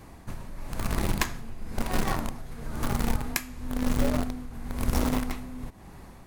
Soundscape Field Recording for the Music and Audio Module 2014, in the Communication & Media Program at the University of Saint Joseph - Macao SAR, China.
The Students conducting the recording session were: Leonardo Oliveira, Jessica Lo, Joana San Jose